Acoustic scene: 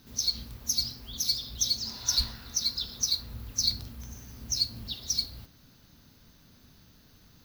park